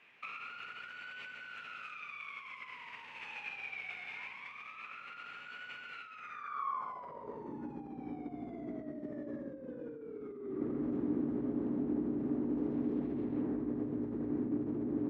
Ambulance Passing Wail And Yelp
This is a stereo recording of an Ambulance passing by. It starts with Wail, Yelp, then back to Wail again. Hope you like.